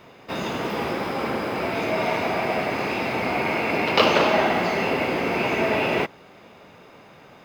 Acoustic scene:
subway station